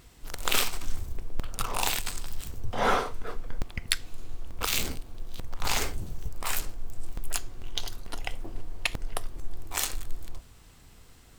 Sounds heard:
chewing and mastication